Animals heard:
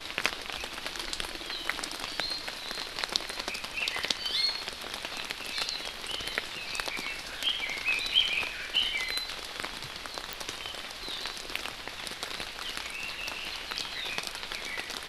Red-billed Leiothrix